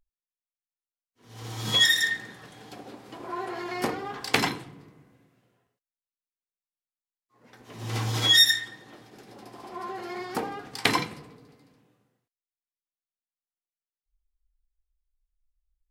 Elevator Doors 3
Old elevators doesn't just make metallic creaks or squeaks for annoyance, but to proudly reveal how long it still kept going. Annoying as it sounds (pun intended), they still work in service!
(Recorded using a Zoom H1 recorder, mixed in Cakewalk by Bandlab)
Door, Elevator, Metal, Close, Clang, Mechanical, Open, Creak, Squeak